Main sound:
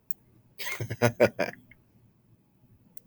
laughter